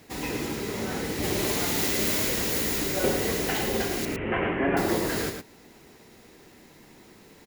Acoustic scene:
restaurant